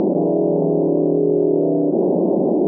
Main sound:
piano